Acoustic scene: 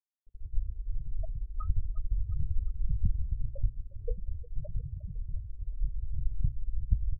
residential area